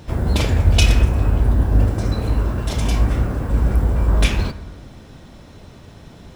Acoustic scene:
residential area